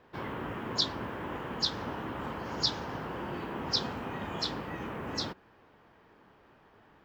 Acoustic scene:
residential area